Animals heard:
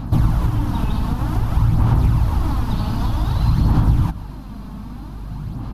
Red-eyed Vireo